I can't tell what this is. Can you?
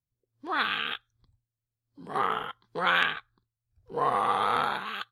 weird bird4
making weird sounds while waiting for something to load
animal, bird